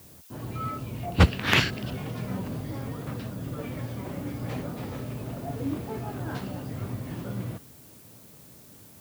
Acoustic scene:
crowded indoor